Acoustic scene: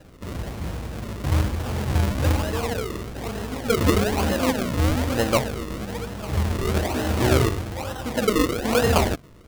cafe